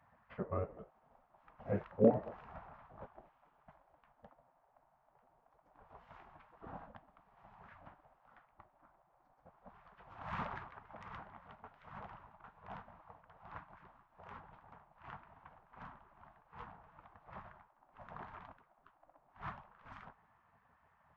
a plastic sheet being bent repeatedly but with some high frequencies eliminated